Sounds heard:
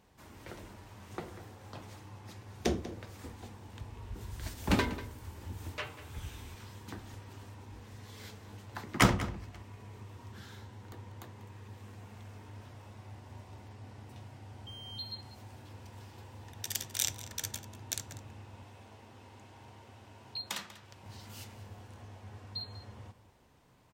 door open close, footsteps